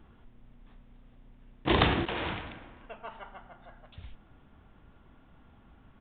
Weak table crash, break
Decided to smash some older, almost broken already furniture we had lying around our shop for a production that we were doing. The table was weak, didn't give much in the way of sound, but here it is.